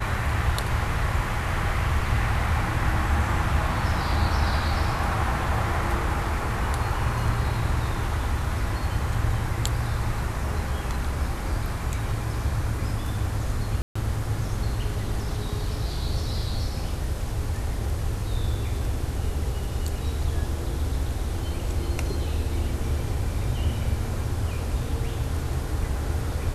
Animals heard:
Common Yellowthroat, unidentified bird